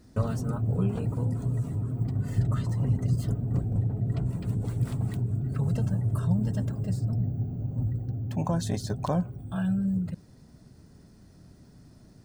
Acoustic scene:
car